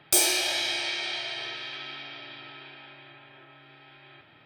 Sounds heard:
crash cymbal, cymbal, percussion, musical instrument, music